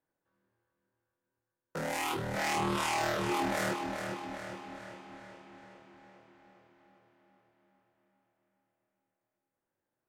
synth monstar 04
heavily efffected synth.
dark, electro, massive, neurofunk, psybreaks, synth, synthesis, techfunk, trance, wobble